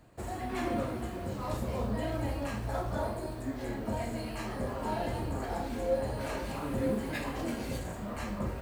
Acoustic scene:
cafe